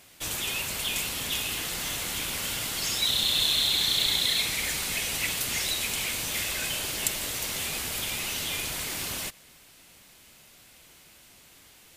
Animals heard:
Chestnut-throated Apalis